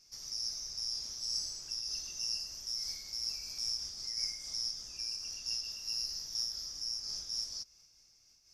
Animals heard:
Collared Trogon, Hauxwell's Thrush